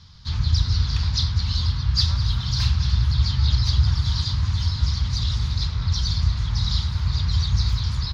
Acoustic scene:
park